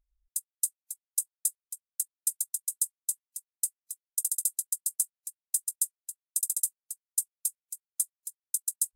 Hi-Hat Loop 7 (110 bpm)
Hi-Hat loop at 110 bpm. Good for hip-hop/rap beats.
hihat-loop, loop, hi-hat, hat-loop, beat, hat, hi-hat-loop, hihat